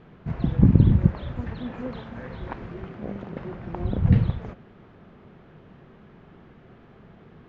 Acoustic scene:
park